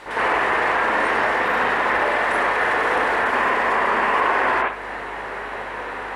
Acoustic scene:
street